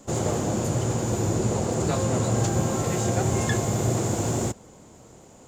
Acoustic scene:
subway station